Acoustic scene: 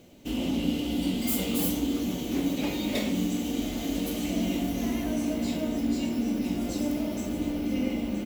cafe